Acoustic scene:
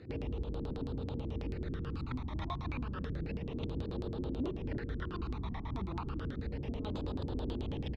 restaurant